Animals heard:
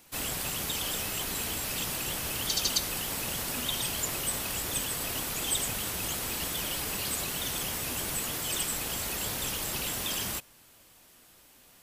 Beautiful Sunbird